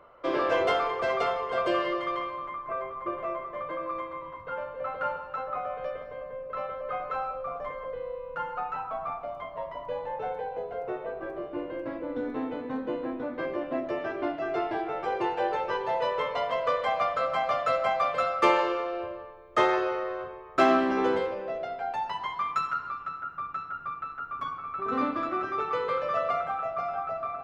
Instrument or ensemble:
solo piano